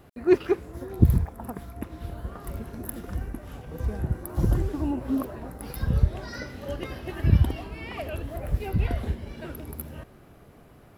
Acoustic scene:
park